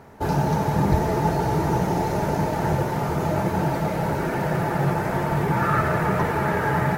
Wind and windchimes recorded on mobile phone through open window. Slowed down with reverb added.
weather, wind